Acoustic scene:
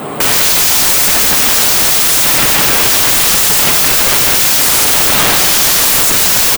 bus